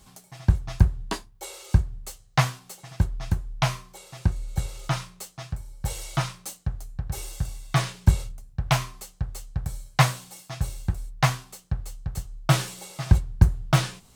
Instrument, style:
drum kit, rock